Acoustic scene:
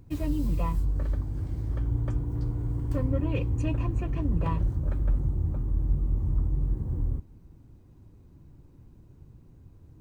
car